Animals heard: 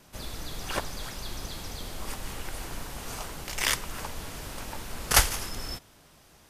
Black-throated Green Warbler, Ovenbird